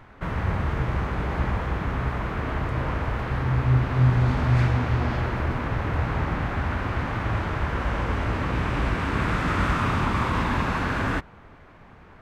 Highway Far Perspective
Cars, Far, Highway, Motorway, Perspective, Road, traffic